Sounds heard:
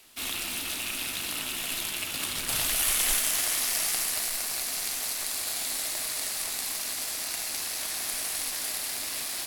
frying (food), domestic sounds and home sounds